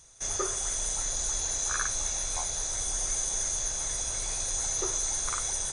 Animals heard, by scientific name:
Phyllomedusa distincta